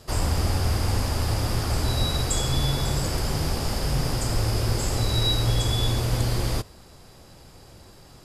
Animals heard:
Black-capped Chickadee, unidentified bird